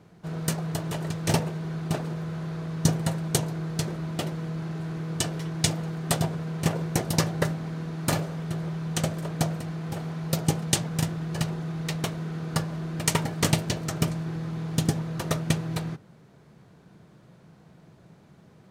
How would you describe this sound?
Popcorn popping in a microwave.